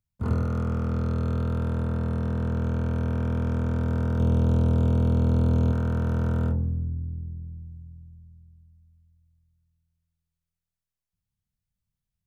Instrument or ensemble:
contrabass